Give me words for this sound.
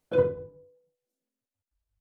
One-shot from Versilian Studios Chamber Orchestra 2: Community Edition sampling project.
Instrument family: Strings
Instrument: Cello Section
Articulation: tight pizzicato
Note: B4
Midi note: 71
Midi velocity (center): 95
Microphone: 2x Rode NT1-A spaced pair, 1 Royer R-101.
Performer: Cristobal Cruz-Garcia, Addy Harris, Parker Ousley
b4, cello, cello-section, midi-note-71, midi-velocity-95, multisample, single-note, strings, tight-pizzicato, vsco-2